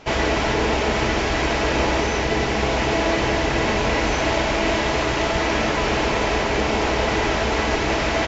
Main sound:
fan